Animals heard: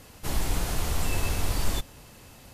Hermit Thrush